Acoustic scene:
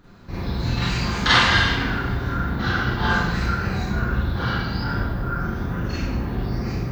park